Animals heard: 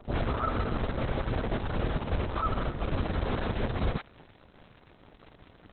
Canada Goose